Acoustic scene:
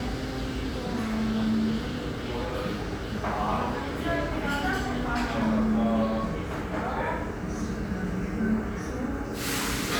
restaurant